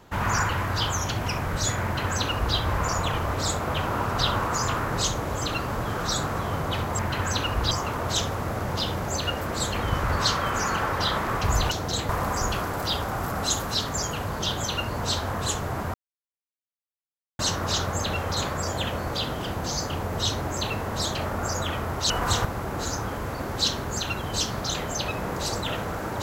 Sunny February afternoon, Røsnæs Kalundborg in Denmark. Garden surroundings. A single bird is singing, wind, bamboo bush weaves in the air, distant cars and a plane overfly. Recorded with Zoom H2 build in microphones.
airplane, ambience, ambient, bird, bush, denmark, distant-cars, field-recording, garden, kalundborg, nature, plane, rumble, soundscape, wind